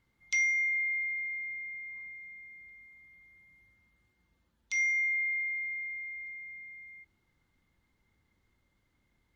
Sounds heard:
phone ringing